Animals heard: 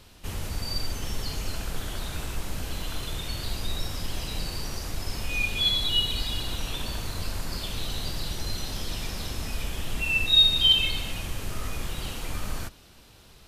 American Crow, Downy Woodpecker, Hermit Thrush, Ovenbird, Red-eyed Vireo, Winter Wren